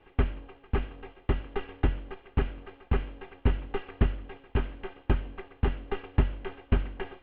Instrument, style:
drum kit, rock